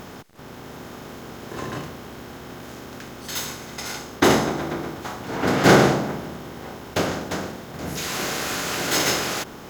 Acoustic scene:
kitchen